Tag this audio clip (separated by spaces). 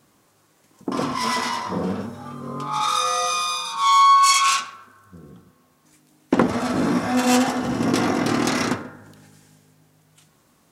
creak squeak door dishwasher